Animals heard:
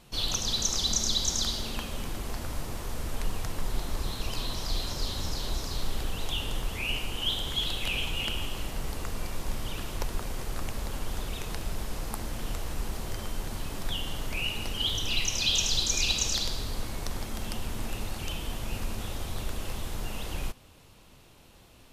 Ovenbird, Red-eyed Vireo, Scarlet Tanager